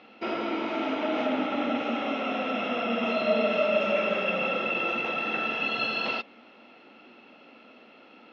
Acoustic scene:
subway station